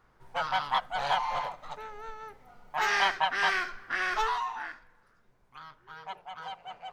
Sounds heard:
fowl, livestock and farm animals and working animals, animal